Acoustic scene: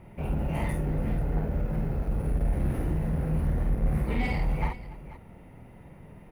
elevator